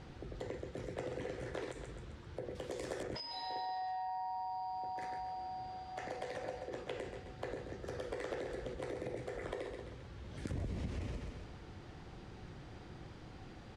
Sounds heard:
bell ringing, keyboard typing